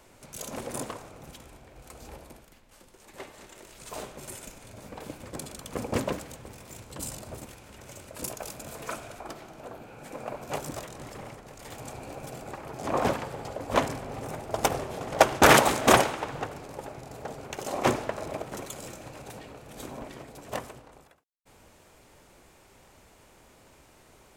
trolley beeing pushed and shoved at different speeds to get some more different sounds to be used for storms or torn down areas.
loose-parts, OWI, shaking-skrews, trolley